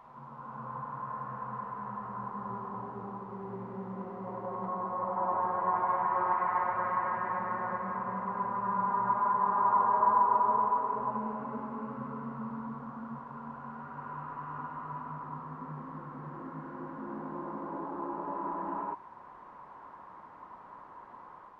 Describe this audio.
haunted space sound created using tones generated and modified in Audacity
creepy, ghost, Gothic, Halloween, haunted, phantom, scary, ship, sinister, space, spectre, spooky, station, terror